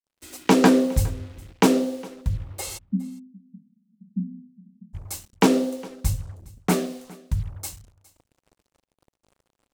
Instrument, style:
drum kit, funk